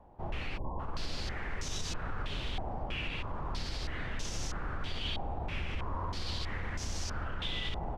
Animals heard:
Black-throated Green Warbler, Hermit Thrush, Ovenbird, Red-eyed Vireo